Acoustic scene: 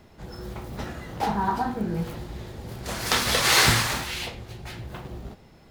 elevator